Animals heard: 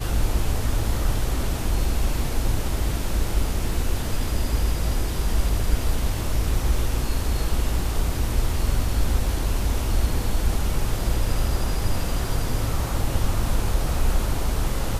Dark-eyed Junco